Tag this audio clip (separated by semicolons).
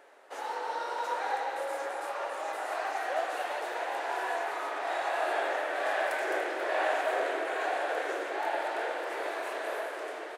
event; sports; people; audience; hall